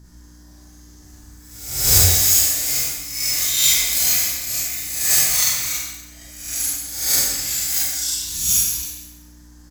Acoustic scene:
kitchen